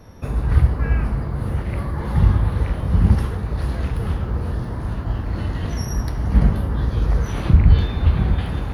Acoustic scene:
park